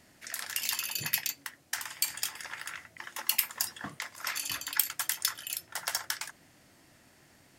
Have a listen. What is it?
Gears Sound Fx
Fx, Gears, Sound